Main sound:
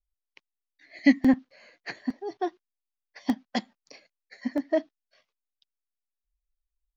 laughter